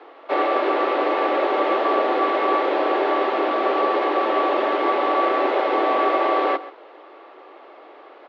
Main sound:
fan